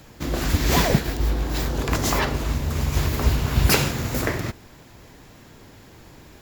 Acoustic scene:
restroom